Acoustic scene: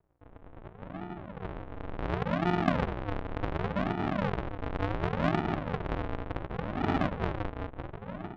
restaurant